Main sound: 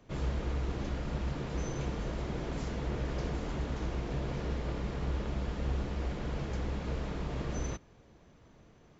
fan